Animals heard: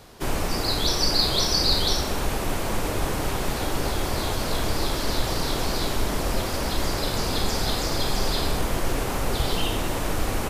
Common Yellowthroat, Ovenbird, Red-eyed Vireo